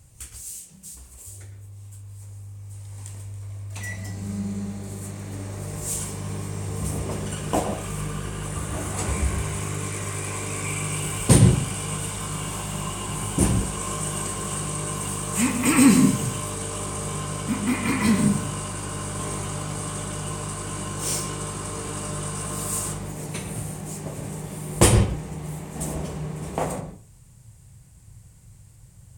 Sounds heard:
coffee machine, footsteps, microwave, wardrobe drawer open close